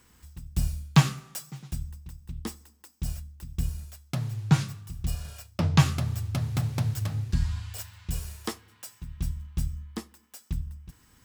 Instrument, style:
drum kit, funk